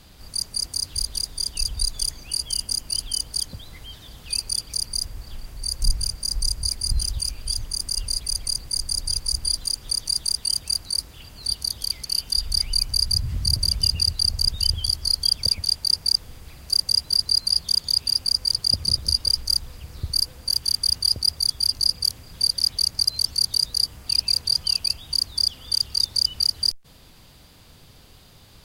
grillon-drome-mai-2008
some "grillons" as we call them in france, recorded in may 2008. the delicious sound of spring in provence.
field, fieldrecording, france, grillons, outdoor, provence, recordings